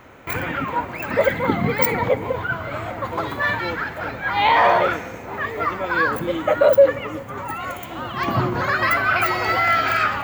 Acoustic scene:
residential area